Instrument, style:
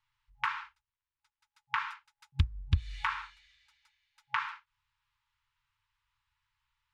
drum kit, hiphop